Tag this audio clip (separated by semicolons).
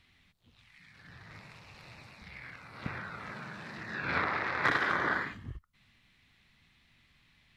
pups; shave; rasierschaum; foam; furzen; sounddesign; scheren; shaving; fart; schaum; cartoon; rasieren; scheerschuim